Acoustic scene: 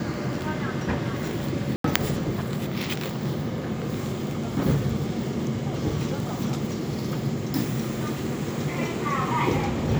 subway